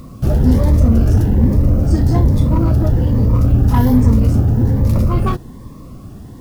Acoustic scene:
bus